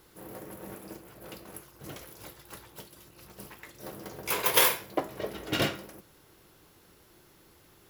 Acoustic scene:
kitchen